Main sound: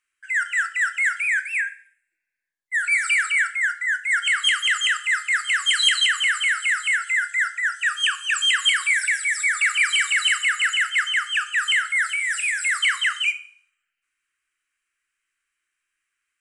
bird chirp